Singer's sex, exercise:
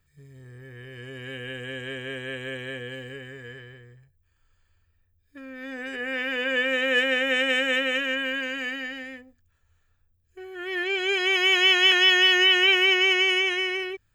male, long tones